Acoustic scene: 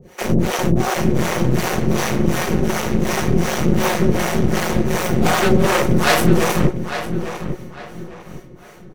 cafe